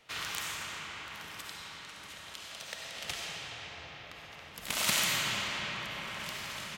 rocks falling in cave
OWI, cave, rocks-falling, film